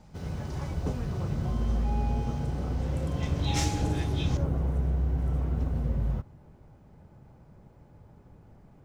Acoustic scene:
bus